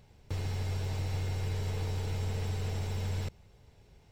washing machine D (monaural) - Spin 6
washing-machine, high-quality